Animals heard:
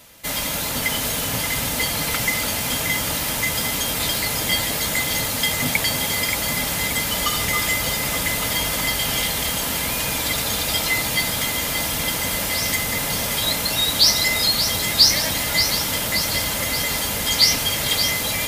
Baglafecht Weaver